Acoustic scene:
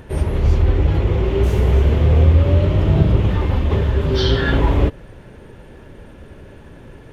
bus